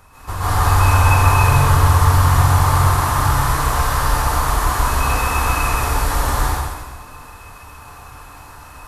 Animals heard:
Tufted Titmouse